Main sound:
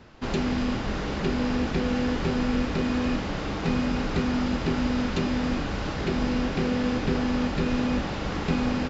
slide rail